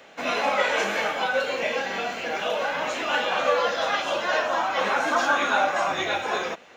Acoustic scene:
restaurant